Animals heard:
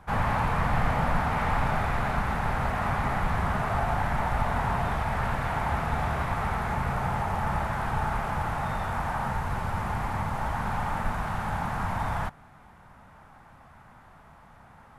Blue Jay